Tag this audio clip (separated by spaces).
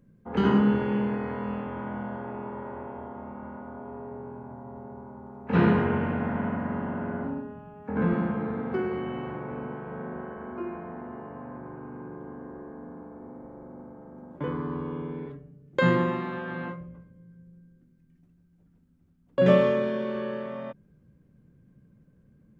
small-room close-mic xy-stereo upright-piano experimental improvisation Rode-NT4 dark